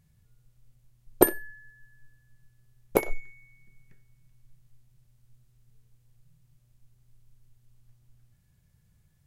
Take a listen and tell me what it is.
Raw take of unedited hits of a toy plastic piano recorded with a clip on condenser and an overhead B1 at various pan pot positions on the mixer.
piano, instrument, toy, multisample